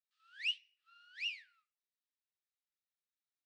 for WIM
WIM wanted someone to post a sample of what a very beautiful woman would sound like... this is the first thing that came to mind.
human, whistle